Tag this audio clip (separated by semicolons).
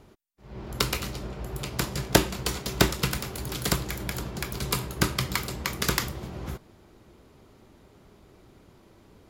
Keys; Keyboard